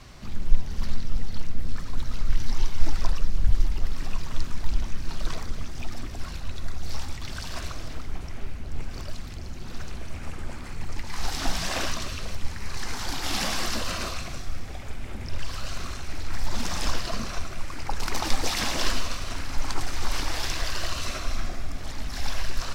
Mono recording of the Lake Ontario beach. Small waves. I'm curious!
ambiance, beach, field-recording, lake, lakeshore, shore, waves